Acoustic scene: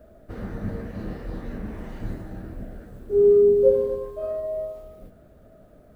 elevator